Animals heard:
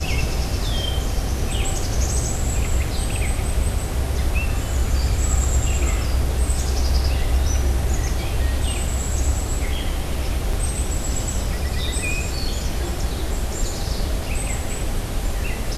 Black-capped Chickadee, Gray Catbird